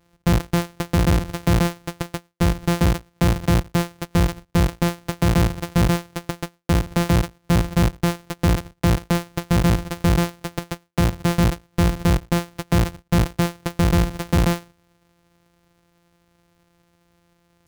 main psybient 2
i think i did this in reason on the redrum. did some psybient stuff the other night.
break, breakbeat, chill, chillout, drums, hip-hop, loop, psybient, psychill, rhythm